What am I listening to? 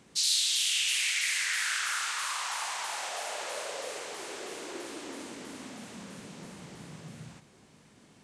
I made it my sound with gladiator synth.